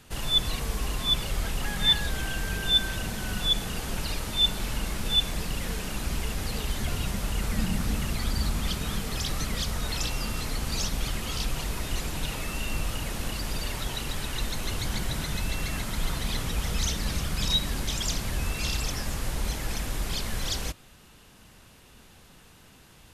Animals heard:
Blue-naped Mousebird, Pygmy Batis, White-browed Sparrow-Weaver